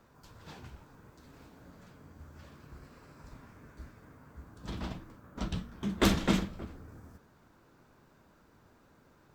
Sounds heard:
footsteps, window open close